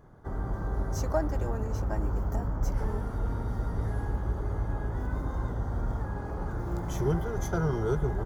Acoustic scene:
car